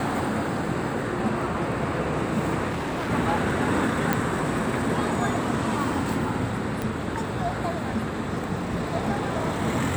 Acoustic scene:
street